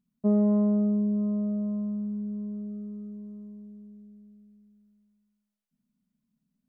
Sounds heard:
bass guitar, guitar, plucked string instrument, musical instrument, music